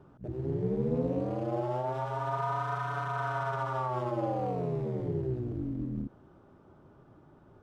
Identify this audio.
sound of my yamaha CS40M
synthesiser, fx, sound, sample